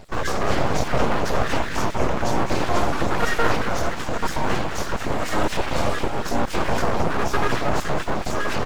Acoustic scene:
cafe